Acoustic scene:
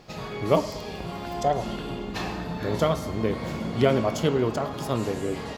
cafe